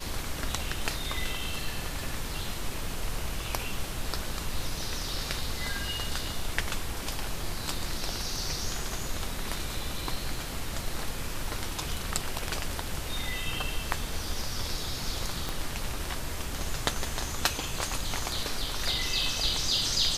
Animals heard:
Black-and-white Warbler, Black-throated Blue Warbler, Chestnut-sided Warbler, Ovenbird, Red-eyed Vireo, Wood Thrush